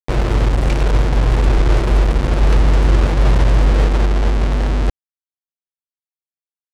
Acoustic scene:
elevator